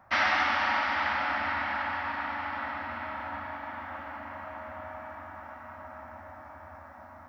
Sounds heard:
gong, percussion, musical instrument, music